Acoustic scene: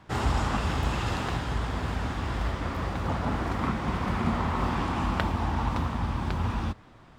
residential area